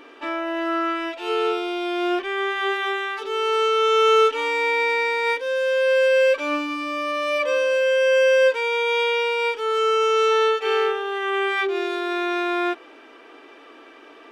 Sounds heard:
bowed string instrument, musical instrument, music